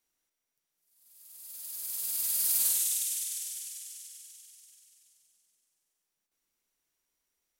angry snake hiss pass long 2<CsG>
granular passby. Created using Alchemy synth